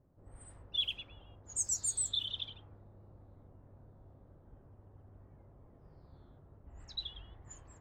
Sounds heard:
bird vocalization and bird call and bird song, bird, wild animals, animal